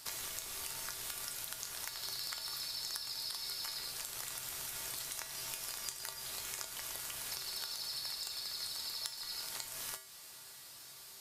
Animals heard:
Dark-eyed Junco, Yellow-rumped Warbler